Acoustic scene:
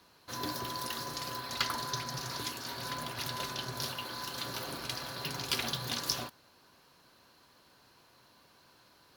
kitchen